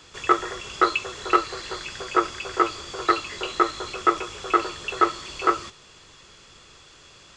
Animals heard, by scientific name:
Boana faber, Boana leptolineata, Elachistocleis bicolor, Sphaenorhynchus surdus